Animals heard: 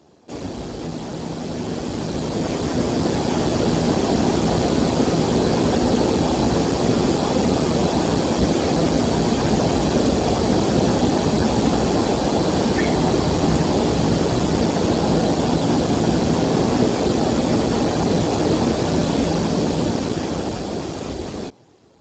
unidentified bird